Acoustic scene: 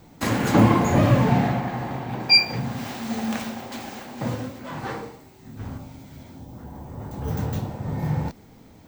elevator